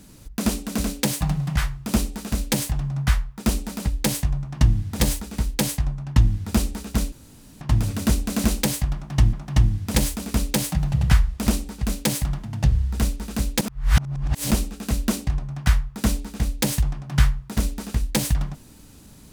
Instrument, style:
drum kit, latin